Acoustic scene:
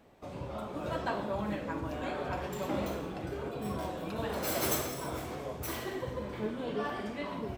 restaurant